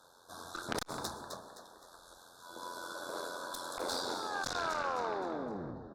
03.05.2010: about 21.00. The lift sound in the student hostel on Nieszawska street in the city of Poznan (Poland).
elevator, student-hostel, poznan, lift, nieszawska, field-recording, poland